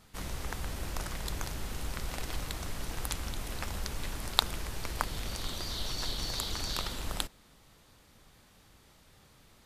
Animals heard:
Ovenbird